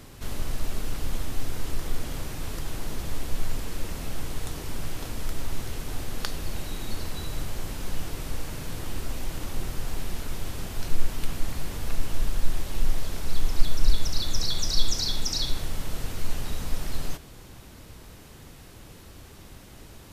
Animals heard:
Ovenbird, Winter Wren